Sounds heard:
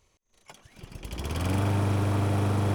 engine starting, engine